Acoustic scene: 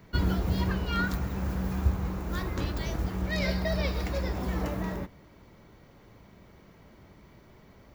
residential area